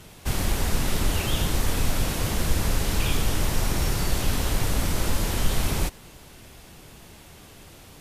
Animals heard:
Red-eyed Vireo